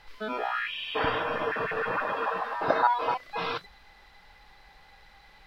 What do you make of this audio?
Right, so the Kaoss-pad is out of the drawer, out of it's box and with new batteries... and it is desperate for some action.
I took the previous Continuum-1 file from thatjeffcarter:
I loaded it up to Audacity and cut up what I thought were the 'best bits'. i loaded these clips on to Ableton Live into individual clip slots, spred over 3 channels. I configured a 4th channel so that it would take sound input from "ext in" and record it (but not output any sound, i.e., monitoring off).
Finnaly, I plugged the Kaoss Pad input to my laptop soundcard output and the Kaoss Pad outpur back into the soundcard input. I connected headphones to the Kaoss Pad so I could monitor what I was doing.
Then it was a matter of triggering clips in an almost random way, giving the Kaoss Pad selector button a twist and applying an effect for a bit while fiddling with the XY pad. Then switch to a different effect... and so on.
Mostly I applied filters, granular and looping effects.